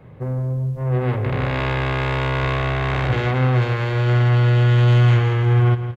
creaky door 2
A creaking wooden door (with metal hinges.) This sound is a long drawn-out low-pitched creak. Recorded in stereo using a H2n.
Creaky, closing, long, Stereo, Wooden, Creaking, low-pitched, Creak, Door, Spooky, slow, Hinges